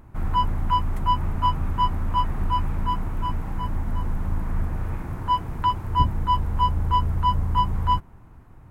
Parking Sensors of Audi A5 Cabrio 2.0 TFSi Model 2017, recorder with Zoom H4n internal mikes.